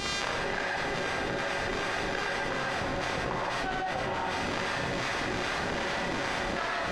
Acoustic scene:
subway